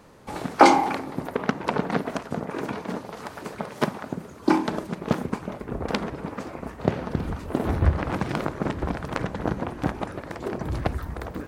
flag flaps back and forth between 2 flags in high wind on mountain good crisp fabric detail
2, back, between, crisp, fabric, flag, flags, flaps, forth, high, mountain, wind